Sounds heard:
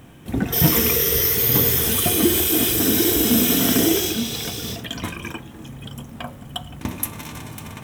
sink (filling or washing), water tap and faucet, domestic sounds and home sounds